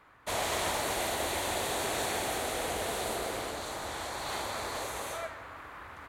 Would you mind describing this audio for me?
This recording was done on the 24.08.2005 in a park in Hanover, where two hot air ballons took off, using the Soundman OKM II and a Sharp IM-DR 420 MD recorder. In the clip one can hear some people cheer, when the two ballons take off.